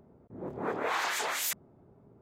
Short sound effects made with Minikorg 700s + Kenton MIDI to CV converter.
Minikorg-700s, Korg, FX